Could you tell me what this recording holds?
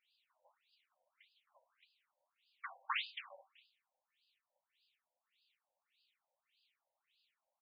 Closing Bathroom Door
Bathroom, Closing, Door